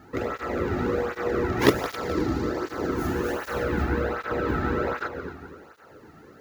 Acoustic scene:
residential area